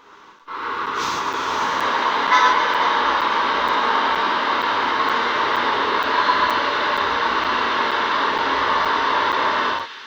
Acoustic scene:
street